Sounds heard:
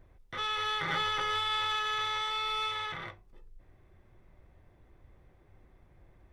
bowed string instrument, musical instrument, music